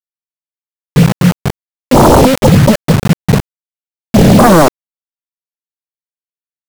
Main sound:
cough